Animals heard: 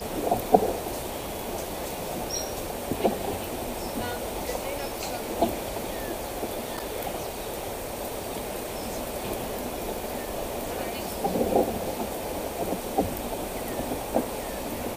Cinnamon-chested Bee-eater